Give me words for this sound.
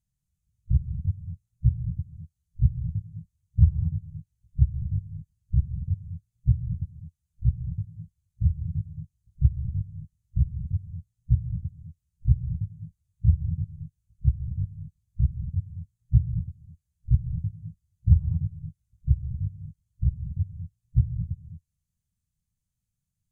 A good, steady, and classic heart beat sound. You may need good bass speakers or earbuds to hear this.